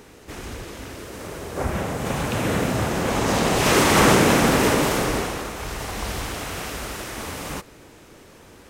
Felixstowe beach waves close shotgun 3min stereo reverb
A longer recording of waves breaking on Felixstowe Beach in Suffolk, England. Recorded using a mono shotgun mic, external pre-amp and Zoom H4. Recorded close to the water to try and capture the spray from the waves. Wind shield was used but a little bit of wind exists on the recording with a HPF used to minimise rumble. A little bit of stereo reverb has been added to give a bit of width to the mono recording.
Beach, England, Felixstowe, Field-Recording, nature, north-sea, Ocean, Sea, spray, Stereo, Suffolk, Summer, Water, Waves, wind